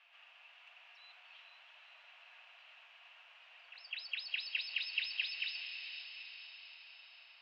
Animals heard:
Hawaii Amakihi, Warbling White-eye